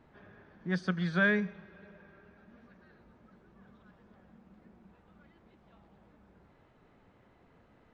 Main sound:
speech